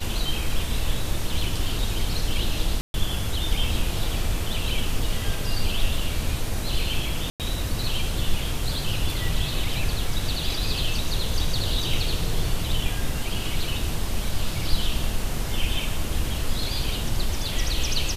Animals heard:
Eastern Wood pewee, Ovenbird, Red-eyed Vireo, Wood Thrush